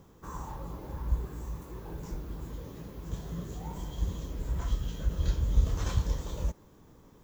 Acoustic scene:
residential area